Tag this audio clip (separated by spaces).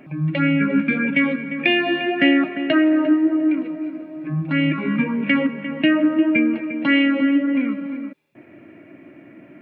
rasta onedrop DuB HiM roots reggae Jungle